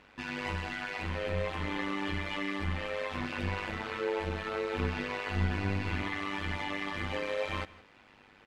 Kojiro Miura is one of my innovative characters .. He is a Rebel fighter hero who conducts many of training trips to look for the strongest to face him .. That is why he dedicated this musical track , which embodies his numerous and arduous trips in a darkest World.
Red Rebel